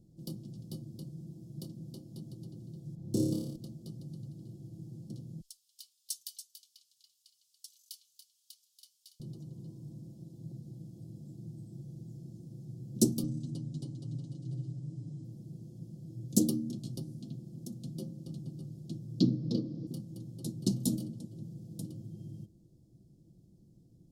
A semi-open window closing and open by the wind blows
Recorded with iPhone 4S microphone